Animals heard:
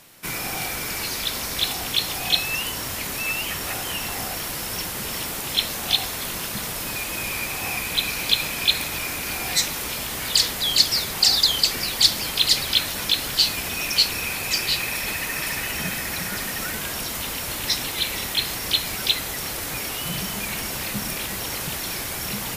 Gray-backed Camaroptera, Green Woodhoopoe